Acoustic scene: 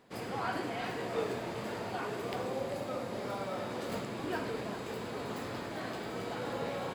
crowded indoor